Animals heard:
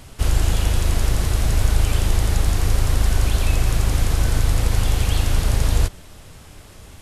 Red-eyed Vireo